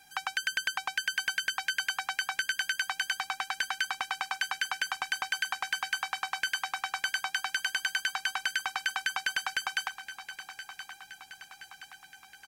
Acid NordLead 3
3, nordlead